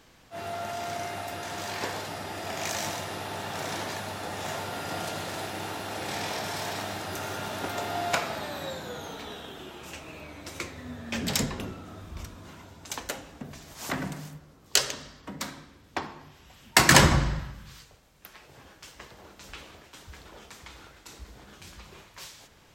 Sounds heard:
door open close, footsteps, vacuum cleaner